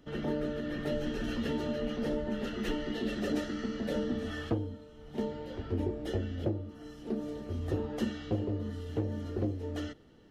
Thailand - Cymbals & Drums
Cymbals, drums, one voice. Folk music outside of Wat Phra That Doi Suthep.
You hear one instrument -besides the drum and the common pair of cymbals- which name I ignore -any help with this will be deeply appreciated!
This instrument apparently is very common in north Thailand and Laos. It consists of cymbals hanging in a wood structure that operates with strings! I mean, a totally alien thing for me.
Sound record it with -sorry- a GoPro camera Hero4, then edited with Audacity.
Ambient, Asia, Buddhism, Chiangmai, Cymbals, Drum, Drums, Folk, Laos, Music, Strings, Temple, Thailand, Traditional